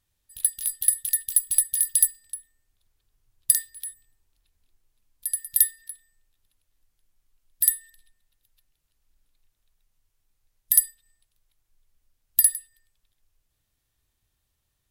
1" ornamental bell